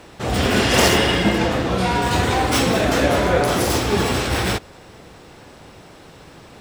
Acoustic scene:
restaurant